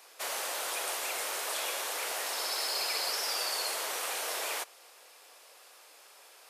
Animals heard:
Orange-crowned Warbler